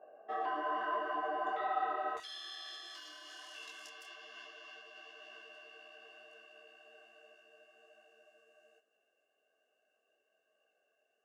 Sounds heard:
clock, mechanisms